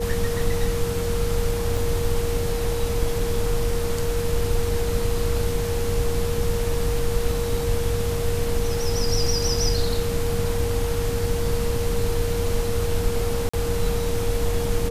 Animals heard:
Black-capped Chickadee, Mourning Dove, Yellow-rumped Warbler